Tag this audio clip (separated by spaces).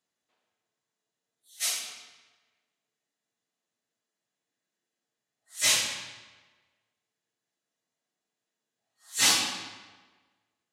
unknown dark brush reverb